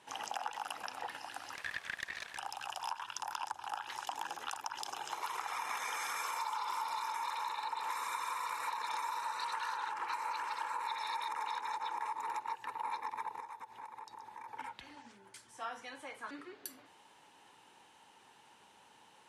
Coffee Maker
A keurig coffee-maker dispenses an 8 oz cup of steaming coffee into a ceramic mug.